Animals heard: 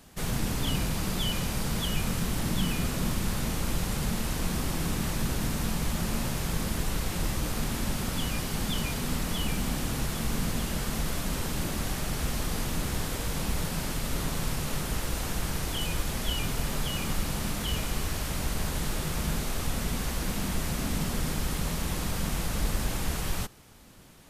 American Robin, Steller's Jay